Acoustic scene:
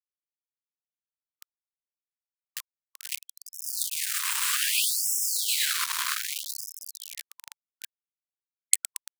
residential area